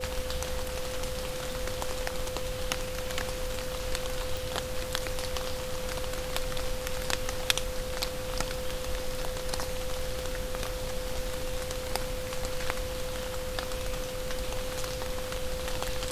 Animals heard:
Ovenbird